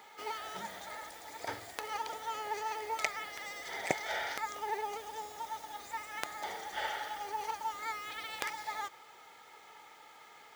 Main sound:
mosquito